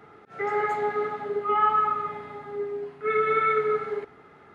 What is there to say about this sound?
Medio pistón 3 notas
3 notas de trompeta pisando pistón a la mitad
3 trumpet notes half pressing piston valve